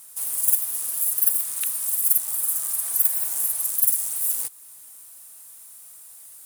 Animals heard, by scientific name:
Pholidoptera griseoaptera